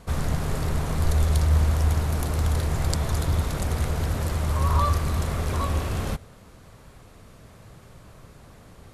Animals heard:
Canada Goose